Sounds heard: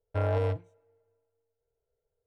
musical instrument, music